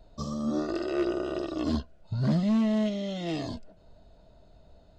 The throaty sound of a creature! It's how she got my voice after applying some filters.
horror, creature, sci-fi